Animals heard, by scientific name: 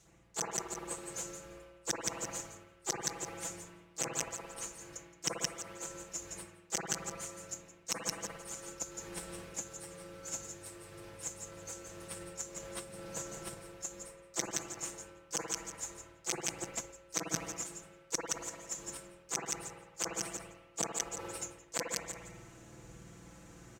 Eupholidoptera garganica